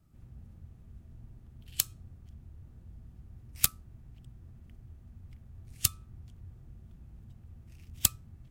Lighter Flick
Flick my bic.
bic, lighter, my